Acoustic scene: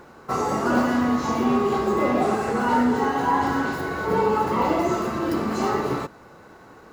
subway station